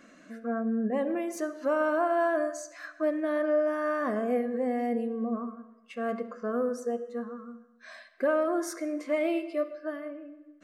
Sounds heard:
female singing, singing, human voice